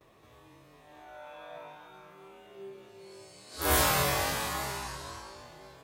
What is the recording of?
Extremely slowed down stomping with a lot of digital sounding howling while the volume increases in waves. Resembles warped chimes. Recorded on mac Apple built in computer microphone. Sound was further manipulated in Reaper sound editor.